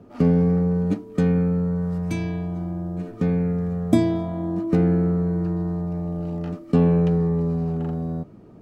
Savarez-ESaite
This lowest E string (bass string) by Savarez (set for 15$) sounds quite smooth and yet full on a 59 cm (3/4) spanish guitar by LaMancha.
clean, string, nylon-guitar, single-notes, nylon, acoustic, spanish-guitar, guitar